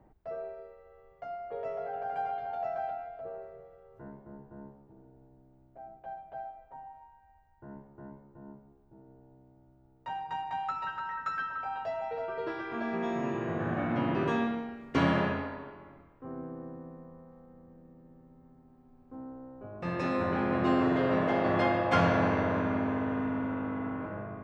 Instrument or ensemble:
solo piano